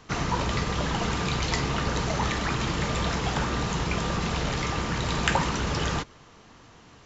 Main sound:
pump